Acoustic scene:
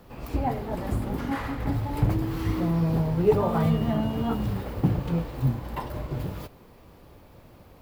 elevator